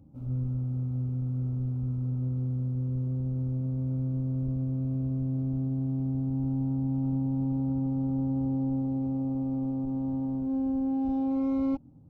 tone rises then distorts (more slowly).